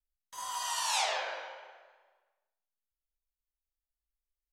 cymb shwish 10
cymbal hit processed with doppler plugin
hit, processed, doppler, plugin, cymbal